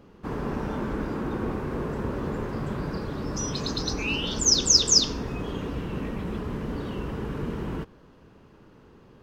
agua23 14may2008
san-mateo-county, alpine-lake